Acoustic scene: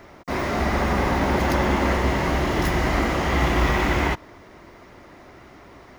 residential area